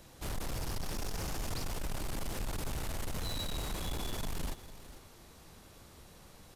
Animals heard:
Black-capped Chickadee, Northern Parula